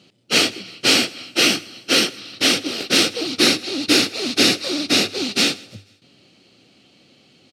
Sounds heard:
breathing, respiratory sounds